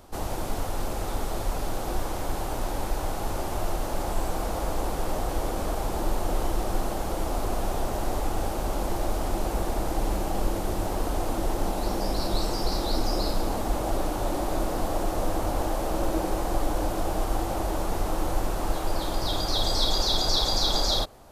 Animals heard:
Common Yellowthroat, Ovenbird